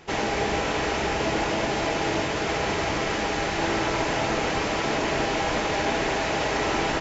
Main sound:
fan